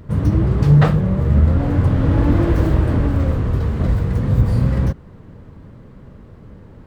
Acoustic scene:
bus